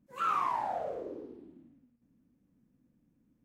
Spaceship laser 01
This sound is created from different recording recorded by Sony IC recorder and apply Delay in Audacity:
Delay type: Bouncing ball
Delay level per echo: -1 dB
Delay time: 0,050
Pitch change effect: pitch/tempo
Pitch change per echo: -1,0%
Number of echoes: 30
Games, laser, Space, Spaceship